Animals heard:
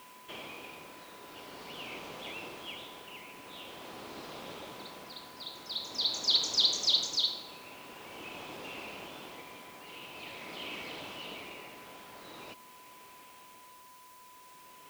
American Robin, Black-throated Blue Warbler, Ovenbird, Rose-breasted Grosbeak, Scarlet Tanager